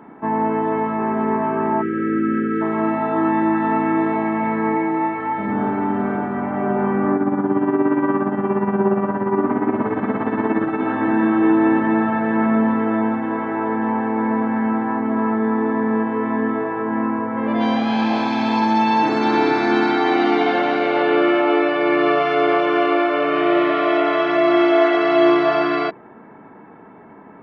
Made with the Mugician synth app, on an iPad 1.